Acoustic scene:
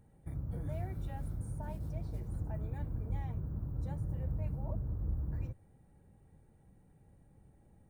car